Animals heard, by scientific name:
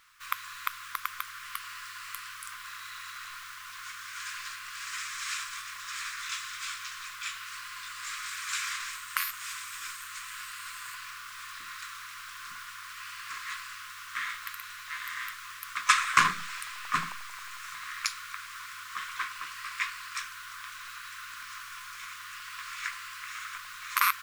Isophya modesta